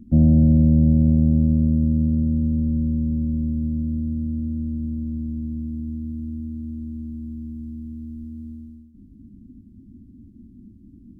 this is set of recordings i made to sample bass guitar my father built for me. i used it to play midi notes. number in the filename is midi note.